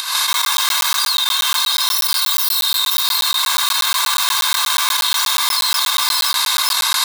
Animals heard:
House Wren, Rufous-collared Sparrow